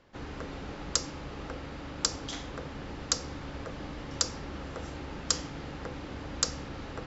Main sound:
valve